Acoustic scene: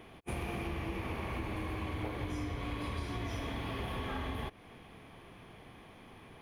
subway station